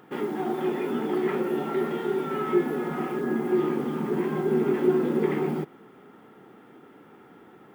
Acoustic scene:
park